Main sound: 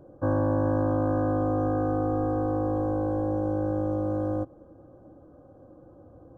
piano